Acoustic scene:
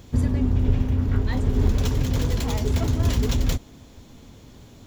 bus